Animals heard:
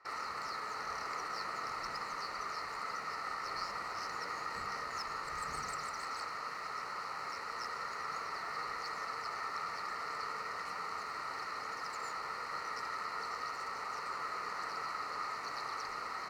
Eurasian Skylark, Hawaii Amakihi